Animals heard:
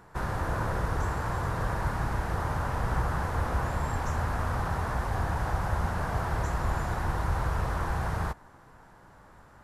unidentified bird